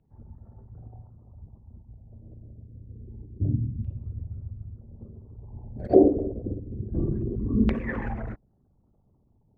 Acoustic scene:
elevator